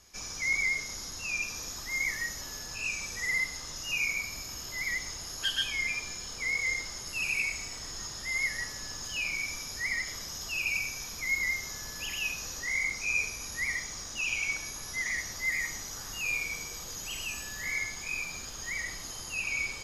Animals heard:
Black-faced Antthrush, Hauxwell's Thrush